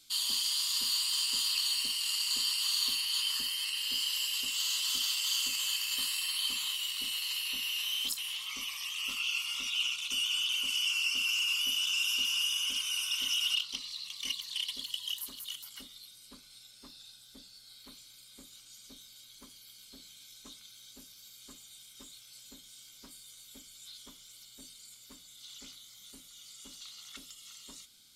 This is a recording of steaming milk on the espresso machine.
This recording has not been altered.
Signal Flow: Synco D2 > Zoom H6 (Zoom H6 providing Phantom Power)